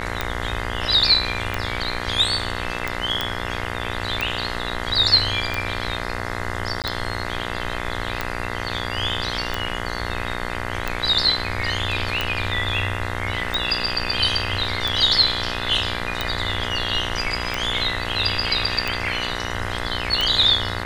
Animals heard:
Apapane, Hawaii Akepa, Iiwi, Omao